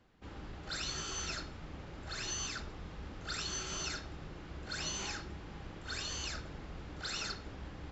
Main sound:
slide rail